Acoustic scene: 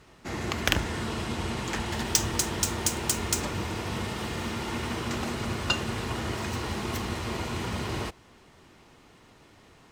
kitchen